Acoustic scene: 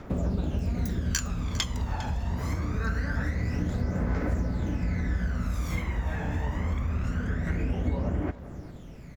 restaurant